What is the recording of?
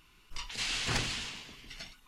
A fly screen door.